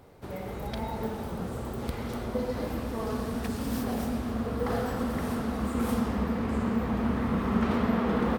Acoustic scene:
subway station